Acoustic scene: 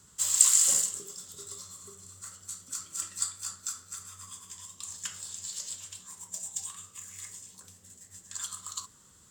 restroom